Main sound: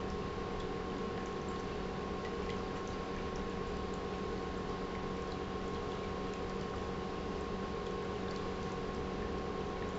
pump